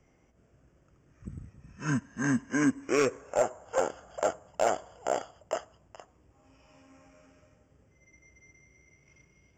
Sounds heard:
laughter, human voice